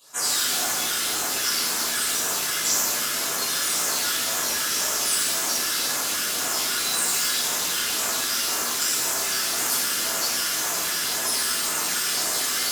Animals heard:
Rufous-collared Sparrow, Yellow-faced Grassquit